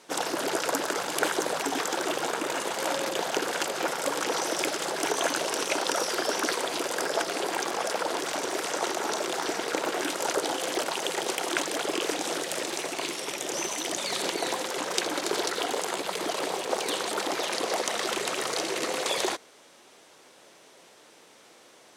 20080504.fountain.medium
medium-distance take of water (from a fountain) splashing. Swiftts and parrots screeching in background. Shure WL183 pair into Fel preamp, Edirol R09 recorder
ambiance, field-recording, fountain, park, water